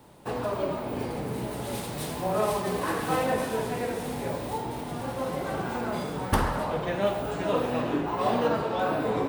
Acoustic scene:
crowded indoor